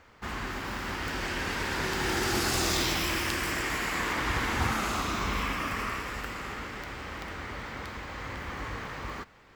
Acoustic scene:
street